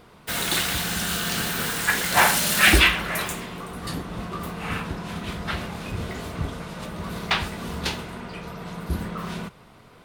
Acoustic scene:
restroom